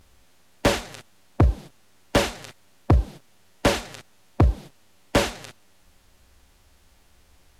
Very simple kick drum and snare 80bpm rock beat with a degraded vinyl sound.
Made with Loopmaster samples mixed in Ableton.